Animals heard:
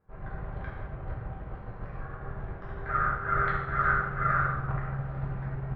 American Crow, Red-bellied Woodpecker, Wood Duck